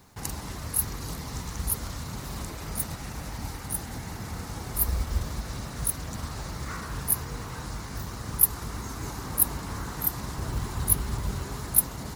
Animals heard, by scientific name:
Pholidoptera griseoaptera